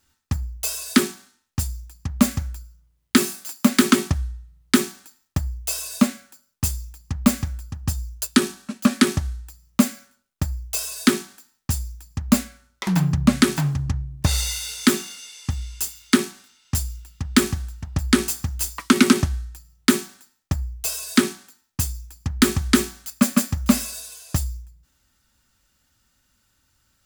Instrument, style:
drum kit, funk